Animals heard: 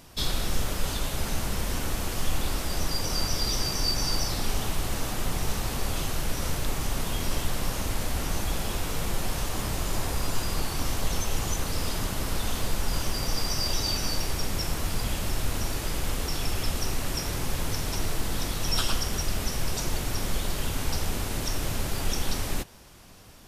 Black-throated Green Warbler, Ovenbird, Red-eyed Vireo, Unknown Mammal, Yellow-rumped Warbler